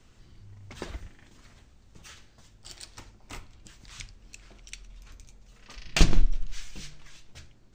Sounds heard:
door open close, footsteps, keychain